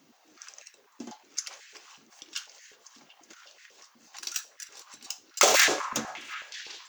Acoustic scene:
kitchen